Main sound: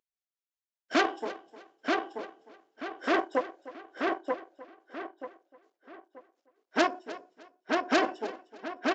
sneeze